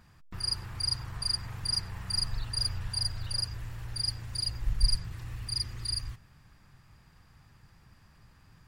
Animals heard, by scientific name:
Gryllus campestris